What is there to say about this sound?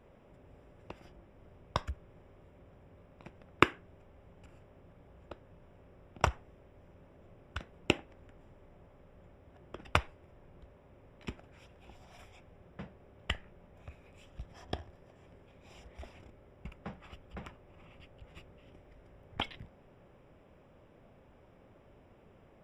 Ketchup bottle open and close and squeeze
Recorded with a Oktava MK-012, close of the bottle and a bit of constant noise (computer) behind.
Just a cut at 60 Hz. Enjoy your slippery mixes.
camping, mayonnaise, plastic, fries, sauce, picnic